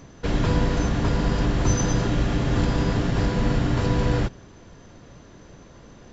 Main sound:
slide rail